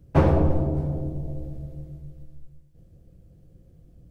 Single hit on a small barrel using a drum stick. Recorded with zoom H4.
barrel, metal, percussive, single-hit